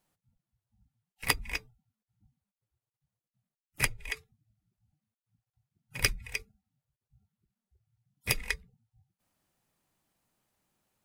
Bedroom Chain Lamp Switch
A bedroom sound effect. Part of my '101 Sound FX Collection'